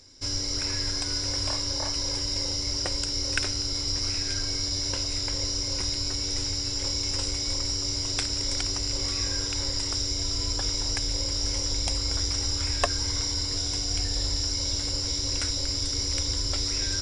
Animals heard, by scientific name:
Boana lundii, Dendropsophus cruzi